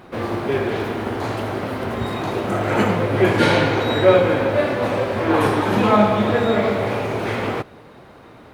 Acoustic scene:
subway station